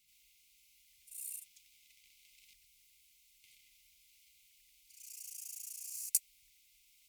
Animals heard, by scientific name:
Acrometopa macropoda